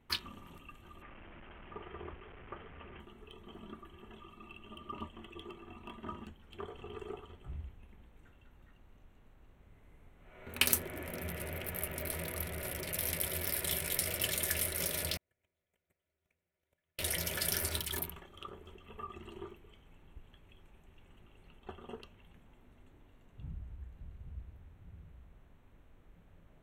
Tap Running & water draining in sink
A tap being turned on and off, with water draining at the end. Some handling noise in places, sorry about that. Has been recorded using a filter at 115Hz.
Sink, Tap, Bathroom